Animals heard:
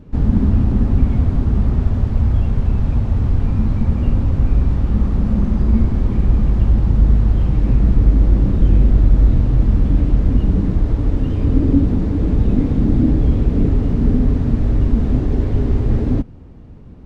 Gray Catbird